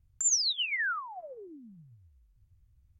Basic High pitch Tone edited to drop lower pitch then to fade.
Audacity